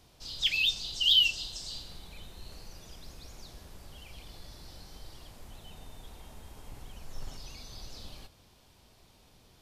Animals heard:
Black-capped Chickadee, Black-throated Blue Warbler, Chestnut-sided Warbler, Mourning Warbler, Ovenbird, Red-eyed Vireo, Scarlet Tanager